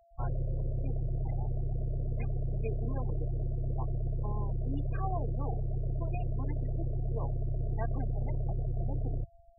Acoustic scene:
car